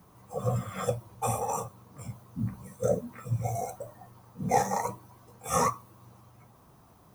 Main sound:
throat clearing